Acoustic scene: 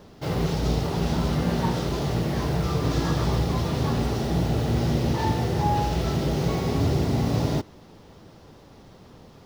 elevator